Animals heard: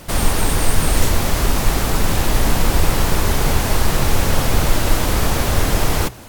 Black-and-white Warbler